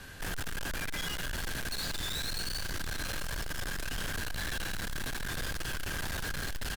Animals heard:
Eastern Wood pewee, Great Crested Flycatcher, Red-eyed Vireo, Winter Wren, Wood Thrush